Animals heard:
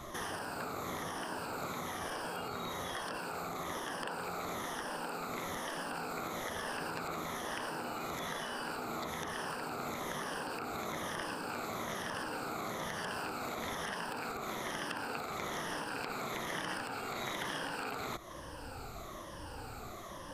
Hermit Thrush